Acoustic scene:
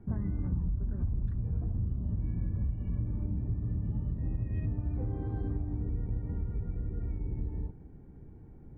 car